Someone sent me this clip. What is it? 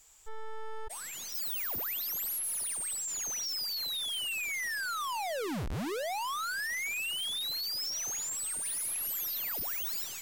This wawe form appear in my studio naturally.
Is not from the space o short wawe .
HETERODYNE, MIXING, NATURAL, OSCILATION, WAWES